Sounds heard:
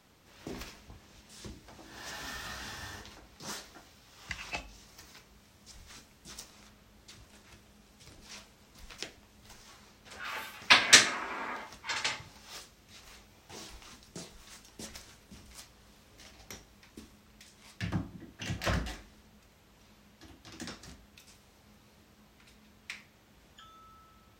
footsteps, phone ringing